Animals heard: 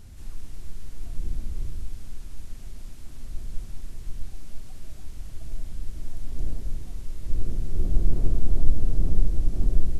Hawaiian Petrel